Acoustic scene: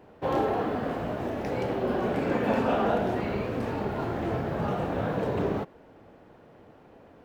crowded indoor